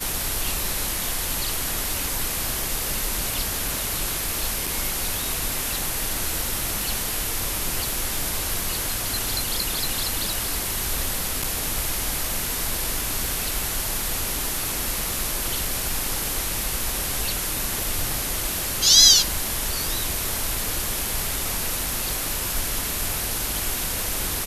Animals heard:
Hawaii Amakihi, House Finch